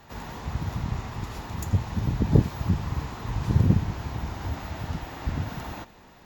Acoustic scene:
street